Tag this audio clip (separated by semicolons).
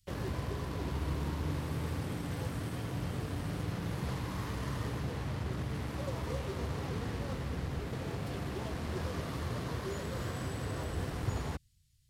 city; field-recording; sound-effect; traffic